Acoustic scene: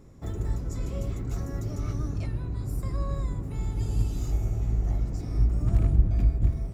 car